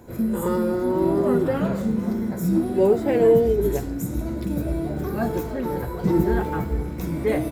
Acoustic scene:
crowded indoor